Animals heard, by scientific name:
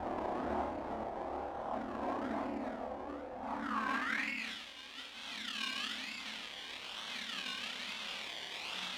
Chorthippus vagans